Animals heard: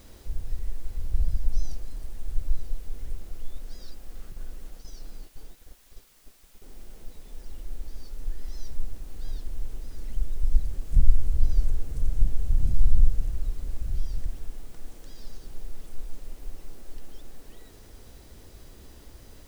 Hawaii Amakihi